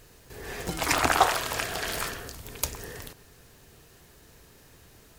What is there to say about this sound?
Pumpmkin Guts Squish 5
Pumpkin Guts Squish
pumpkin, squish, guts